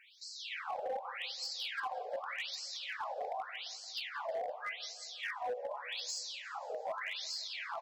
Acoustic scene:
crowded indoor